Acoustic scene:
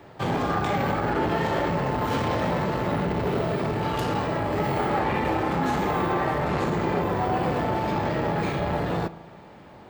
cafe